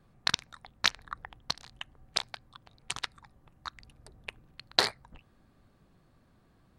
The sound was created by the sucking of saliva inside a mouth.
squish, squash, mouth